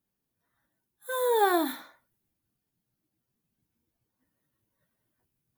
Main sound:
sigh